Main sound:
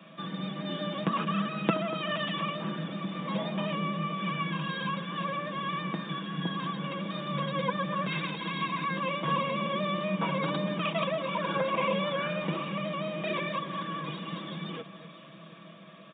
mosquito